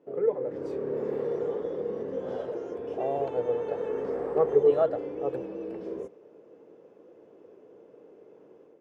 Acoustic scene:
car